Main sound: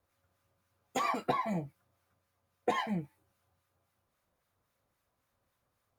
cough